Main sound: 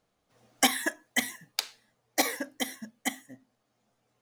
cough